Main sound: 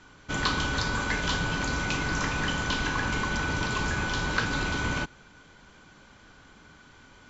pump